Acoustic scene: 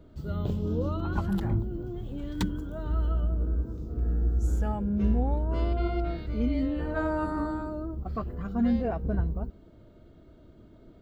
car